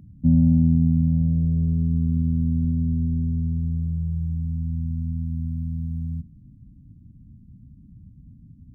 Single note, picked E (6th) string. If there are any errors or faults that you can find, please tell me so I can fix it.